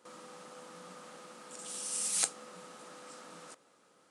sound6-paper
This sound was created by lugging a paper on a very smooth surface.
effect, lug, paper, smooth, sound, strange, surface